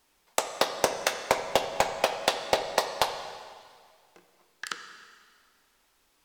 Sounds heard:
clapping, hands